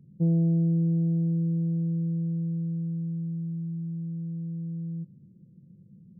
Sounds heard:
bass guitar, guitar, plucked string instrument, musical instrument, music